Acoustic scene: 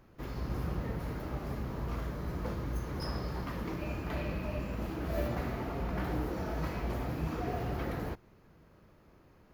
subway station